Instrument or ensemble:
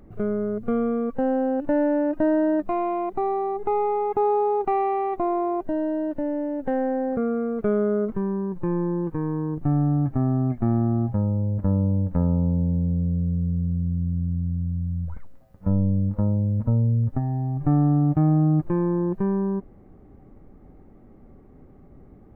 electric guitar